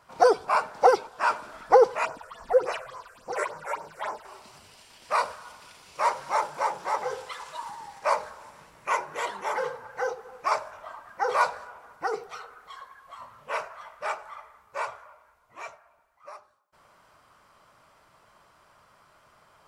Dogs barking 3
angry, animal, bark, barking, dark, dog, dogs, growl, growling, hound, labrador, mongrel, night, pet, pitbull, rottweiler, terrier